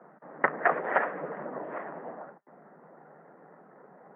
Stick Breaking sound from outside.